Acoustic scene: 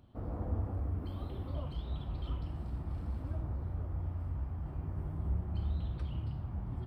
park